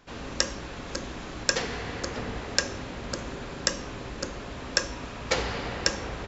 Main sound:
valve